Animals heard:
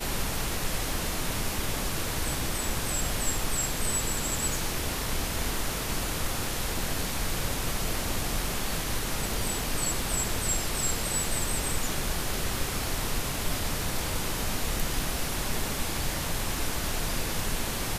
Golden-crowned Kinglet